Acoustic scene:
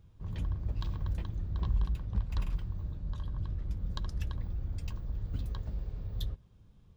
car